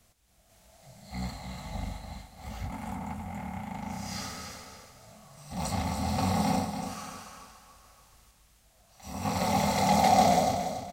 snoring sounds 2
a man who snores so the whole house shakes
bedroom, disturbance, human, man, men-snoring, noise, sleep, sleeping, snore, snoring-sounds